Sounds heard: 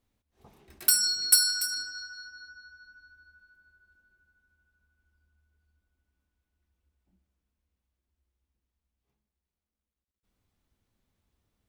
doorbell, door, domestic sounds and home sounds, alarm